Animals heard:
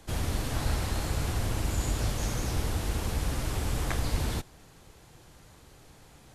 Black-capped Chickadee